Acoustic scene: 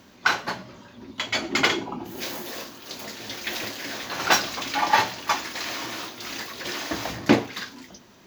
kitchen